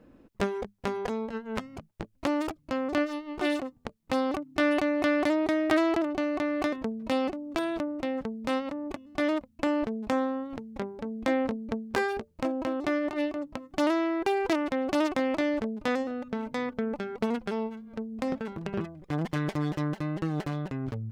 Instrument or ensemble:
acoustic guitar